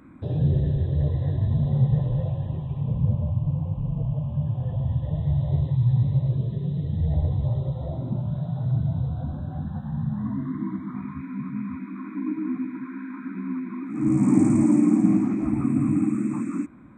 Sci-Fi Ambient Sounds
I decided to make some Sci-Fi (Forbidden Planet) inspired ambient sounds and I came up with this. I used Harmor from Image-Line to create these sounds. I hope you like it!